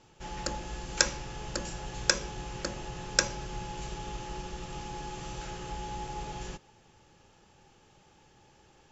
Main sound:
valve